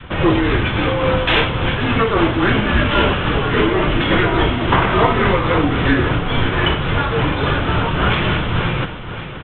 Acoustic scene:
crowded indoor